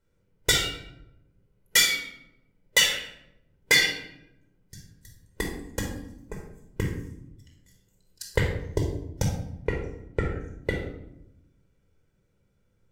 me hitting a metal compressed air can. it makes some nice pitch shifting reverberations when tapped. this was recorded at my desk
compressed, spray, warping, hit, impact, metallic, can, foley, metal